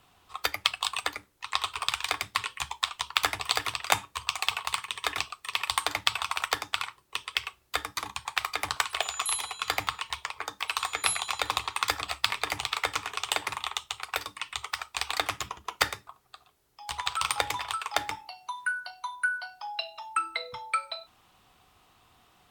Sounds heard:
keyboard typing, phone ringing